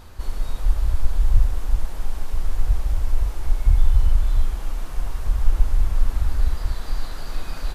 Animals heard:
Hermit Thrush, Ovenbird